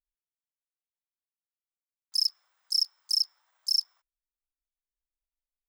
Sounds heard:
cricket, insect, wild animals, animal